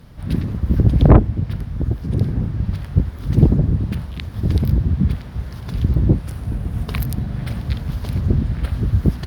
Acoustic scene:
residential area